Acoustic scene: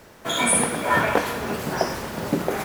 subway station